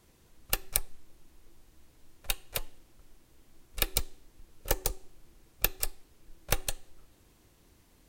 push button 03
Pushing on and off a larger button in a metal housing that resonates just a bit. Recorded with AT4021s into a Modified Marantz PMD661.